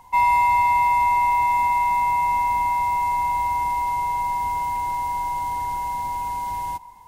Punch to music triangle.
Recorder: Tascam DR-40.
Internal recorder mics.
Date: 2014-10-26.
musical, punch, triangle